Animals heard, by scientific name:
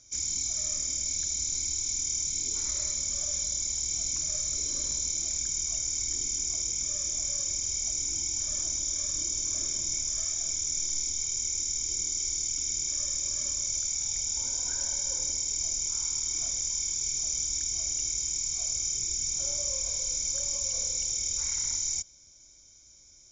Boana albopunctata, Physalaemus cuvieri